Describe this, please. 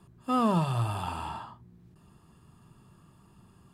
Male Ahhhh
Male voice relief sound - relaxing